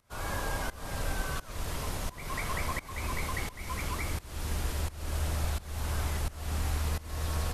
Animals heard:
Slate-colored Boubou